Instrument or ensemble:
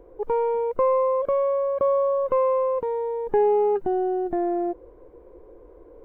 electric guitar